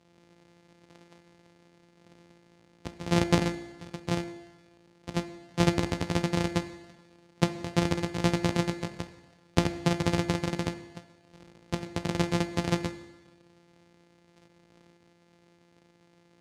I scratch the microphone with my nails.